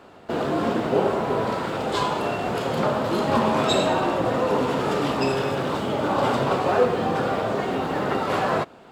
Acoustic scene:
crowded indoor